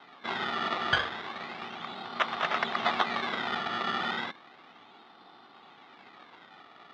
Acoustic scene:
kitchen